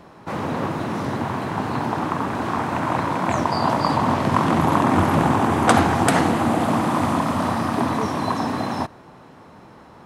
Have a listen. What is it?
20100402.Gent.Street.01
tramway passing by, footsteps, traffic noise, and a bird singing. Near the end, male voice talks about the place in Spanish with strong Dutch accent. Some wind noise. Recorded near Sint Baafskathedraal, Gent (Belgium) using Olympus LS10 internal mics
ambiance, belgium, field-recording, tramway